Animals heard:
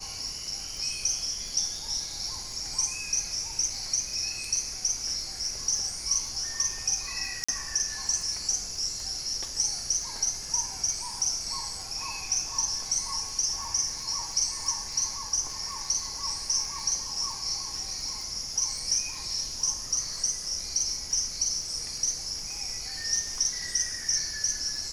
Black-faced Antthrush, Black-tailed Trogon, Dusky-throated Antshrike, Gray-fronted Dove, Hauxwell's Thrush, Little Tinamou, Paradise Tanager, Ruddy Pigeon, Spot-winged Antshrike, unidentified bird